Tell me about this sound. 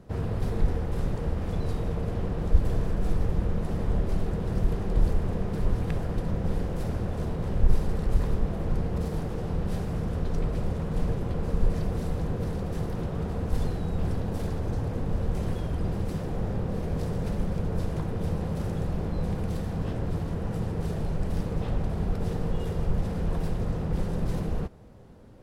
Harbour Seagulls Day
Afternoon in harbour full of fishing boats. You can SOFTLY hear seagulls in the backgorund.
Bay, Engines, Fishing, Harbour, Sea, Seagulls, Ships, Shore, Waves, boats